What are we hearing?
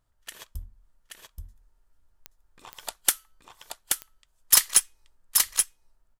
Glock 17 Reload
A reload of the Glock 17. recorded with a non-filtered condenser mic.
9mm, fx, glock-17, metal, pistol, reload, slide, weapon